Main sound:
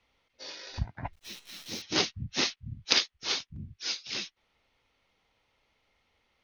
sniff